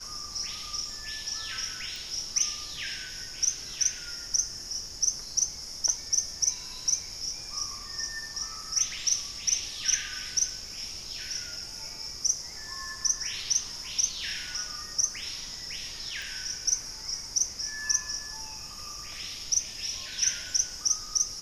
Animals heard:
Black-capped Becard, Black-faced Antthrush, Bright-rumped Attila, Hauxwell's Thrush, Screaming Piha, Thrush-like Wren